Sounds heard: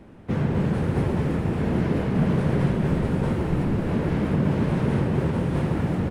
train, rail transport, vehicle